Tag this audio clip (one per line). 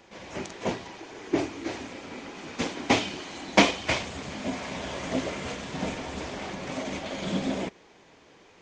de
ebro
leaving
station
miranda
train
spain